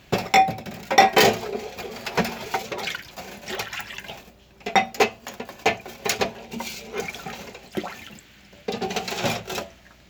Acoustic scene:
kitchen